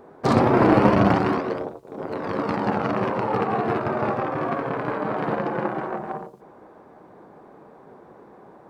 HOSE PVC 03
A marble is rolling true a hose pipe, microphone is placed into the hose pipe.